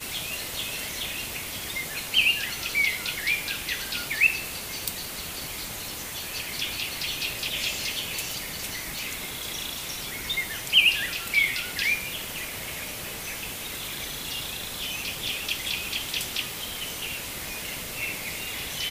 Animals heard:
Cape Robin-Chat, Gray-backed Camaroptera